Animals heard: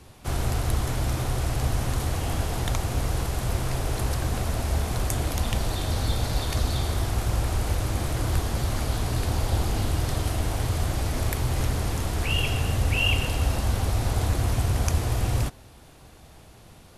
Great Crested Flycatcher, Ovenbird